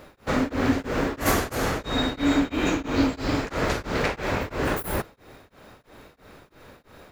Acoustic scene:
subway station